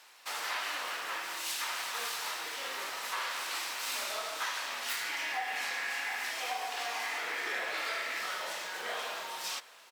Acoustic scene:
cafe